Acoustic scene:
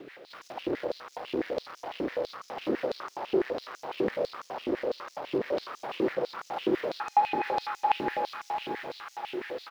elevator